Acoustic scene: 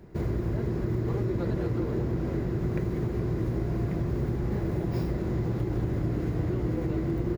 subway